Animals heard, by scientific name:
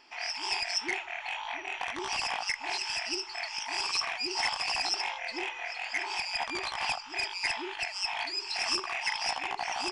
Boana raniceps, Leptodactylus fuscus, Leptodactylus labyrinthicus, Physalaemus albonotatus, Pithecopus azureus, Scinax fuscovarius